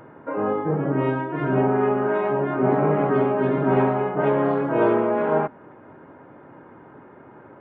concert-church-hallway
We attended a classic concert in a garden of a church, I believe it was in Dordrecht. This was recorded from the hallway, so it sounds distant
church, concert, hallway, music, outside